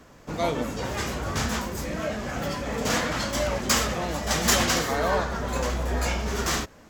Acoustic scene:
restaurant